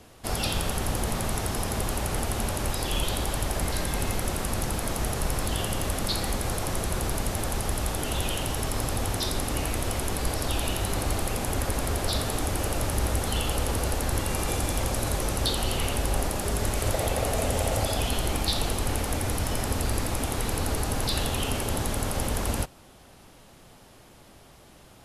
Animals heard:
Pileated Woodpecker, Red-eyed Vireo, Scarlet Tanager